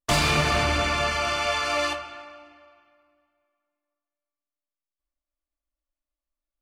Just a dramatic stinger sound. Made mostly with the Megalovania soundfont lol.